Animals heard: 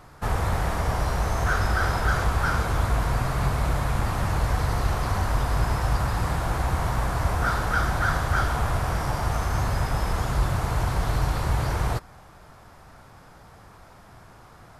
American Crow, Black-throated Green Warbler